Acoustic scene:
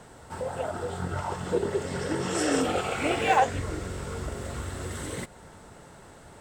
street